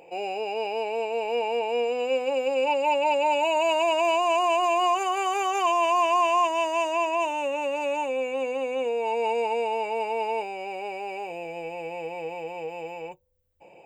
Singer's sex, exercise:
male, scales